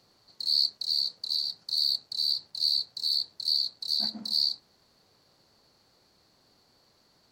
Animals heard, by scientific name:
Eumodicogryllus bordigalensis